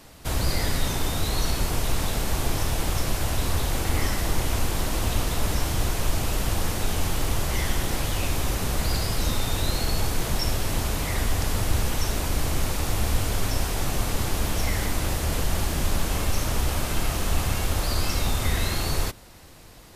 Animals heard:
Eastern Wood pewee, Red-breasted Nuthatch, Veery